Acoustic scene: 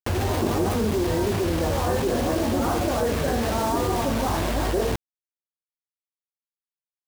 cafe